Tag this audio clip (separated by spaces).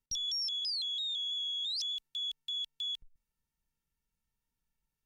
70s science retro fiction effect synth prodigy synthesiser space sci-fi moog